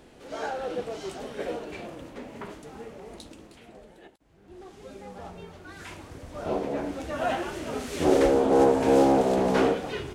Thimphu Musical Instrument Market - Bhutan
At the weekly bazaar in Thimphu all manner of goods are available including produce, yak meat, dried cheese on a string. From a particular stall one can hear a merchant playing a traditional horn (lingm) to attract business. An Abbot from a local monastery then tries out a percussion gong instrument for potential use at his monastery.
Mini-disc
horn, Thimphu, music, musical, lingm, gong, monk, percussion, Bhutan, Buddha, flute, drum, market, bazaar, Asia, instrument, abbot, rigsar